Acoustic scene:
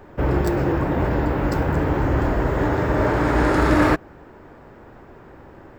street